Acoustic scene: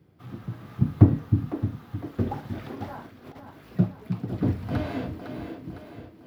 kitchen